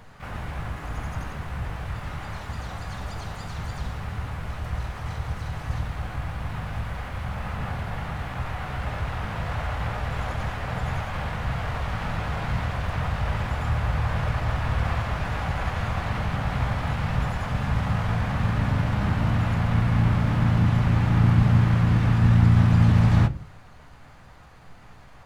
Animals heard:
Black-capped Chickadee, Ovenbird